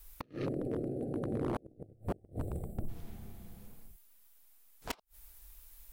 Kind of lizardy, but could be fine for something feline as well.
Recorded into Pro Tools with an Audio Technica AT 2035 through the Digidesign 003's preamps. Some time stretching and pitch shifting to get the character right as well.